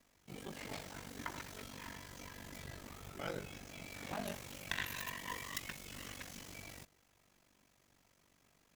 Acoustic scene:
restaurant